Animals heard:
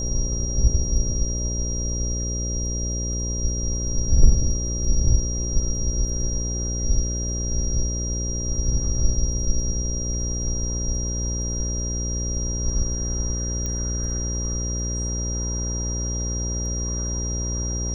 Northern Cardinal, Song Sparrow, unidentified bird